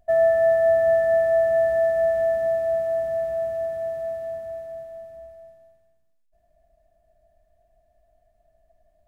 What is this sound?
Medieval Bell E3
Medieval bell set built by Nemky & Metzler in Germany. In the middle ages the bells played with a hammer were called a cymbala.
Recorded with Zoom H2.
bell, cymbala, medieval